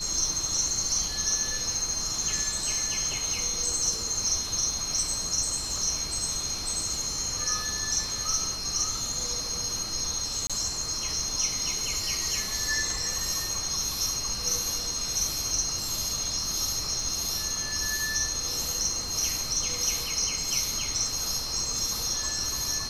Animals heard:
Cinereous Tinamou, Gray-fronted Dove, Great Antshrike, Undulated Tinamou, White-winged Becard